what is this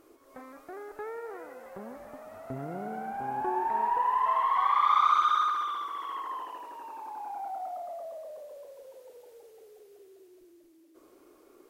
A strange magical sound like a spell being cast or something!